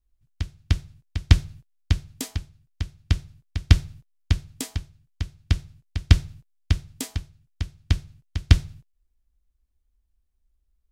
Simple drum loop, with a gentle version of the on the one funk beat. Uses the Reason brush kit. Generated in Reason 2.5.